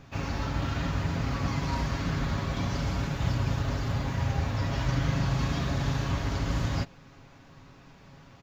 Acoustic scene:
residential area